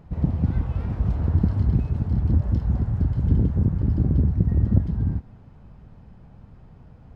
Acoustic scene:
residential area